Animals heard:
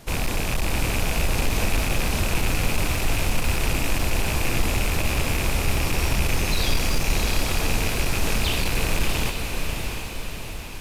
Black-throated Green Warbler, Blue-headed Vireo